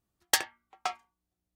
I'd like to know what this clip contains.
empty soda can drop 4
Empty soda can dropped on a hard surface.
Foley sound effect.
AKG condenser microphone M-Audio Delta AP
can, effect, foley, soundeffect